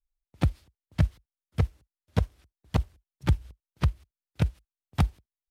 Beating Chest Whilst Wearing Suit
Recording of me beating my chest whilst wearing a suit.
Mid frequency fabric rustle, low-mid frequency and bass thuds.
Recorded with an Aston Origin condenser microphone.
Corrective Eq performed.
chest, thud, wearing-suit, hitting, beat, rustle, rustling, thudding, hit, fabric, suit, beating